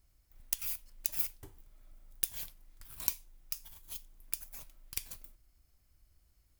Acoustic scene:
kitchen